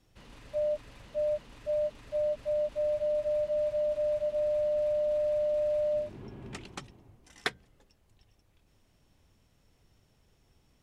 CRUMIERE Robin 2019 2020 CarReversingToPark
This sound was made on Audacity. I wanted to make a sound like if you were parking your car in reverse. First, I generated a 600 Hz sinusoidal wave and thanks to various quick cuts, fade-in and fade-out effects, I recreated the sound of the reverse signal heard from the interior. I also reduced its volume by 9dB.
Then I used a running car engine and repeated it while the alarm is on. To understand that the car is now parked, I added at the end the sound of a key removed from its place. Thanks to the cut function and some "fade-in" and "fade-out" effects, I managed to make the final sound softer to listen.
reverse, car, alarm, reversealarm, parking, parkingalarm